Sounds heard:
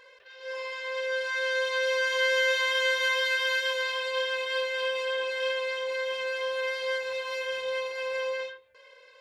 bowed string instrument, musical instrument, music